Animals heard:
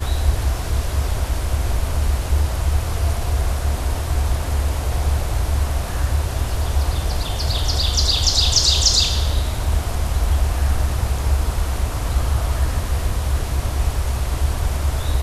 Ovenbird